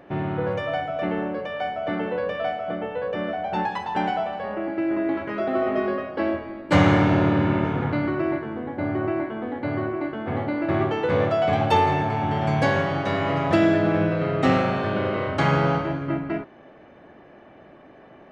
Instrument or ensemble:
solo piano